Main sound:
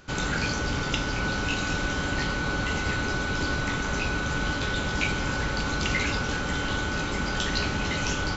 pump